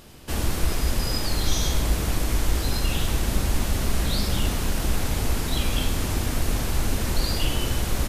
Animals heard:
Black-throated Green Warbler, Red-eyed Vireo